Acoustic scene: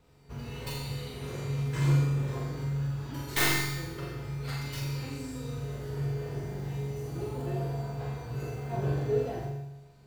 restaurant